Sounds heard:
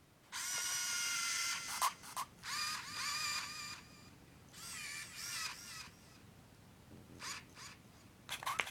camera, mechanisms